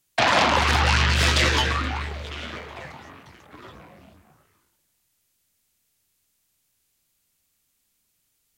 Alien Drain
Other-wordly drain sound.
cinematic, dark, film, sci-fi, sound-design